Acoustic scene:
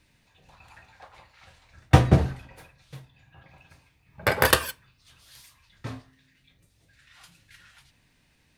kitchen